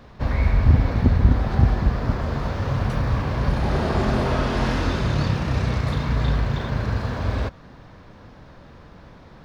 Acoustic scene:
street